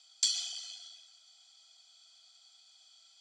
Free drum sample processed with cool edit 96. Ride cymbal with reverb effects.
drum, percussion, reverb, sample, free, cymbal, ride, valdo